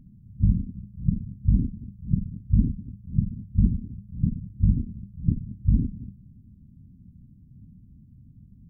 Batida Cardiaca Heart Beat
Obtain with filters, lo fi, distortions and other things that i can't remember.
batida-cardiaca, coracao, heart, heart-beat